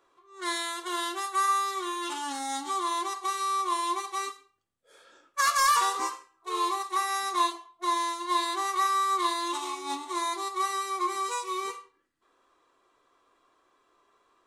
Harmonica blues
Date: 29/9/2017
Location: Hamilton, New Zealand
Played this piece with a Marine Band Hohner in the key of C.
This was recorded using Audacity with MacBook Pro's built-in microphone.
I used Audacity's Noise reduction feature to drown out the noise in the
background.